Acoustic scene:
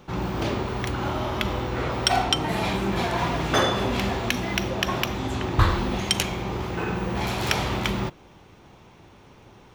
restaurant